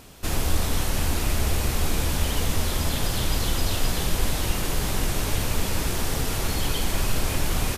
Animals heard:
Ovenbird, Red-eyed Vireo